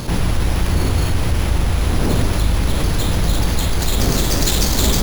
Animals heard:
Black-throated Green Warbler, Ovenbird